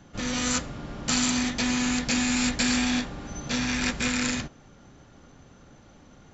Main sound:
slide rail